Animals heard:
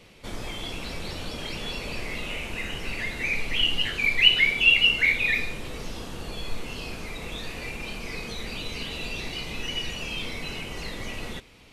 Hawaii Amakihi, Iiwi, Red-billed Leiothrix